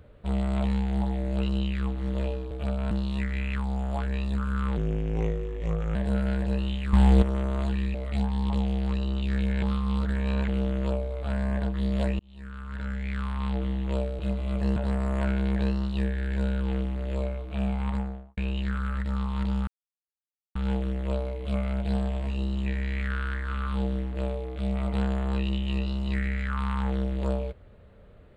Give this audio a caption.
didge drone-rhythms
Several rhythms, spontaniously played on a didgeridu tuned in C major. No effects added, no edits made. Recorded with Zoom H2n and external Sennheiser mic. Perhaps useful as a background sound.
The money will help to maintain the website:
didgeridoo, natural, rhythm, didgeridu